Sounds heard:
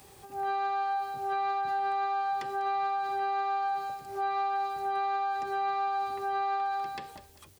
organ, keyboard (musical), musical instrument, music